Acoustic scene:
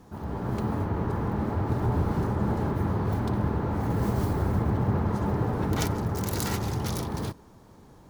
car